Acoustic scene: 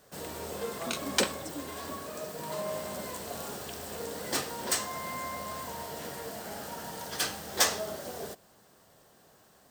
restaurant